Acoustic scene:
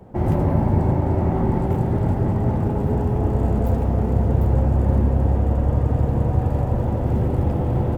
bus